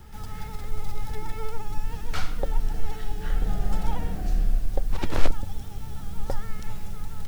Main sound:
mosquito